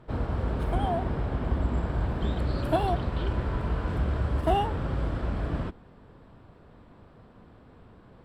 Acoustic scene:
park